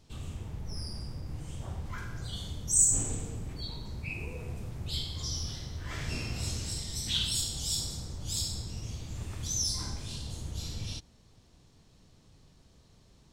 Recorded at the Houston Zoo. This is an indoor aviary with lots of birds calling and flying around, including Bali Starlings and a woodpecker drumming at the beginning.